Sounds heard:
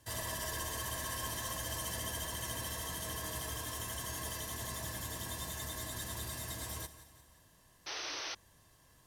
sawing, tools